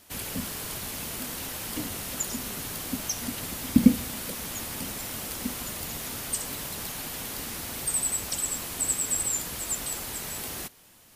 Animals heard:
Mouse-colored Penduline-Tit